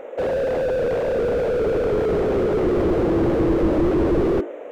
Wind, Synthesized, A
Wind easily created using a synthesizer with a high-pass filter and some reverberation. I originally created this for a video game, but figured others might also find a use for it - enjoy!
An example of how you might credit is by putting this in the description/credits:
Originally created on 27th November 2016 using the "Massive" synthesizer and Cubase.
synth, synthesised, synthesized, wind, windy